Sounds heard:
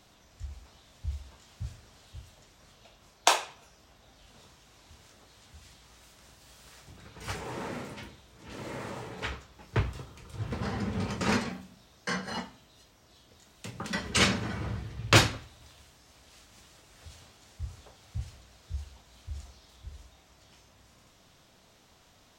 cutlery dishes, footsteps, light switch, wardrobe drawer open close